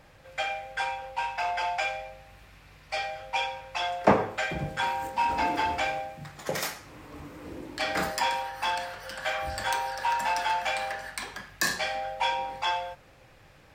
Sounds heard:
cutlery dishes, phone ringing, wardrobe drawer open close